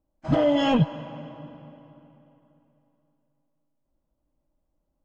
synthesized and processed my voice for this one again, i'd like to see how ya use it